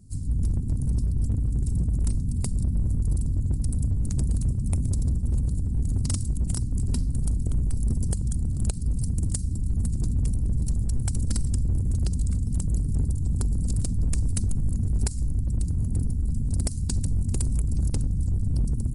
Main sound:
fire